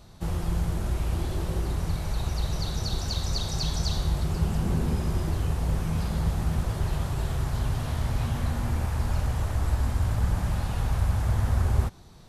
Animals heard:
Ovenbird